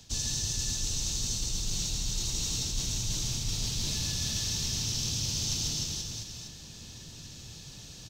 Very noisy cicadas in my front yard. No mechanical noises except for a truck driving by about 35 seconds through. Some birds chirping and dogs barking in the background.
bird, cicada, dog, field-recording, outdoors, outside